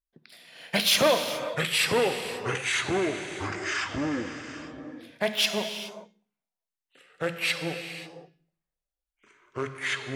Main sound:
sneeze